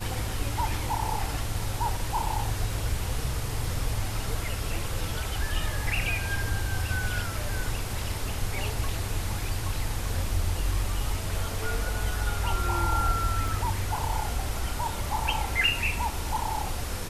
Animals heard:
Common Bulbul